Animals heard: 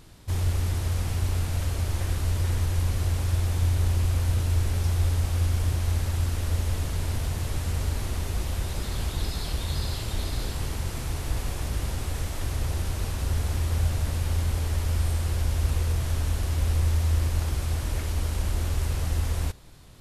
Common Yellowthroat